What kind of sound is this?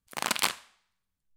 Squeezing a wad of bubble wrap so that several bubbles pop.